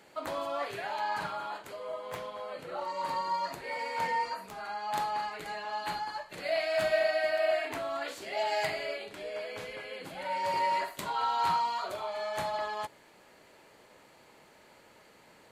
traditional song performed live.
recorded may 2002 in yekaterinburg on minidisc with Soundman binaural microphones
field-recording, folk-song, ural, yekaterinburg